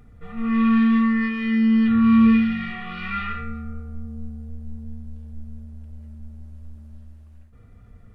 Corto Grave
bohemia glass glasses wine flute violin jangle tinkle clank cling clang clink chink ring